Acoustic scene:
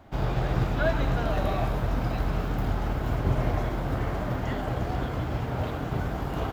residential area